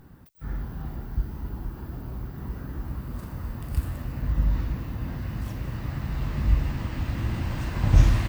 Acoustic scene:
residential area